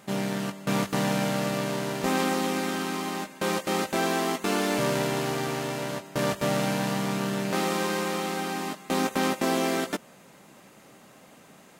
Massive Synth
A synth loop made in FL Studio.
I've actually used this same sound for a couple songs. Enjoy!
instruments, jazzy, massive, native, synth